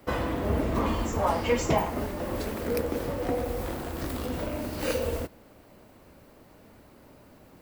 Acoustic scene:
subway station